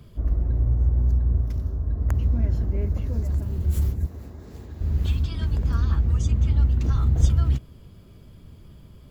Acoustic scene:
car